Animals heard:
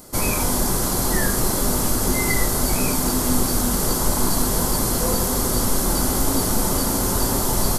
Yellow-backed Oriole